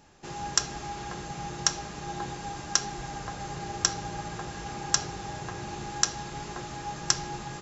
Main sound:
valve